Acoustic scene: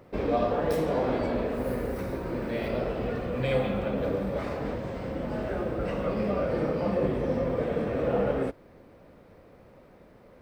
crowded indoor